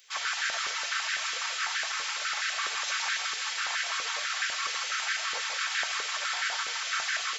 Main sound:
fan